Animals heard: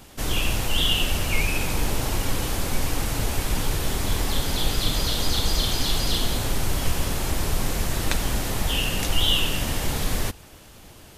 Ovenbird, Scarlet Tanager